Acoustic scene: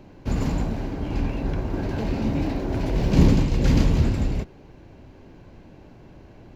bus